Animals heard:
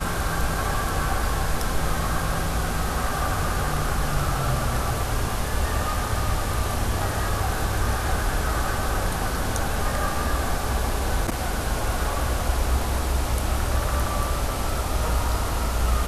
Canada Goose